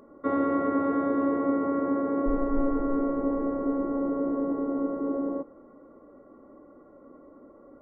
Dflat augment
Another shimmering drone-like loop
disturbed, drone, loop, soft